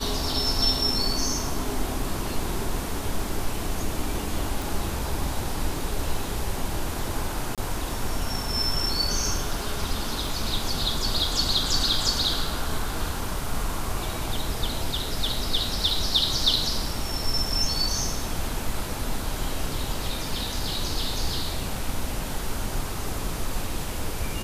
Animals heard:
Black-throated Green Warbler, Ovenbird